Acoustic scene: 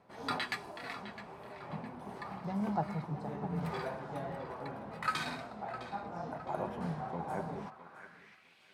crowded indoor